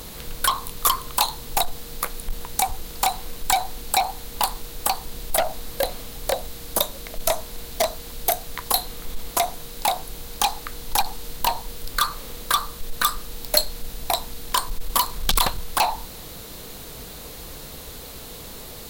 Using my tongue to create clicking sounds in my mouth. Recorded using Zoom H4N.